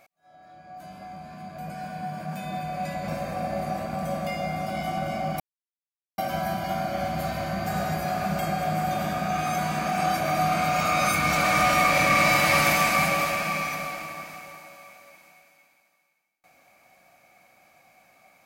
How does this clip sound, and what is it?
Scary Hits & Risers 004
scary, freaky, sounddesign, movie, riser, sound, fx, hit, hollywood, effect, cluster, soundeffect, horror